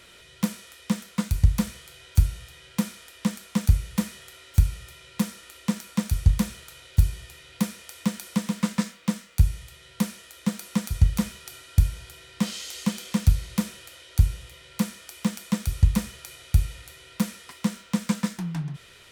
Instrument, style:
drum kit, rock